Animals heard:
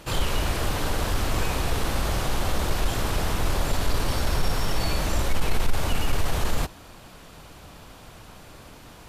Black-throated Green Warbler, Red-eyed Vireo